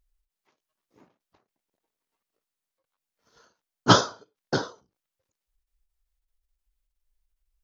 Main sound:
cough